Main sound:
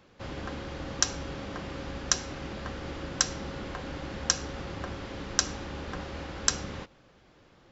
valve